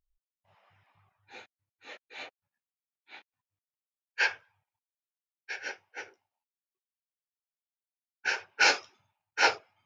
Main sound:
sniff